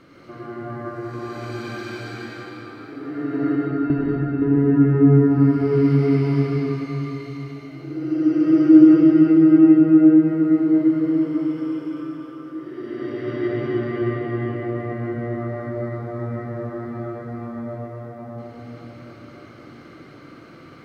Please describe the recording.
A horror sound for as a sound effect. I played smoke on the water on my guitar, recorded it and edited it in audacity. I reversed the audio, tuned the sound lower and speeded it up. This was the result, a creepy horror suspense sound.
ambient, anxious, creepy, evolving, film, freaky, haunted, horror, phantom, scary, soundtrack, spooky, suspense, terrifying